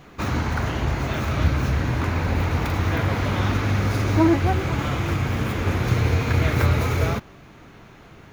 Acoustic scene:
street